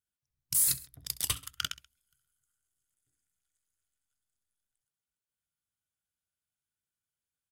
Coca Cola Soda Can Opening
Took a break during a VA recording session. Had a can of coke. Thought "why not".
Coca, Soda, Can, fizz, Opening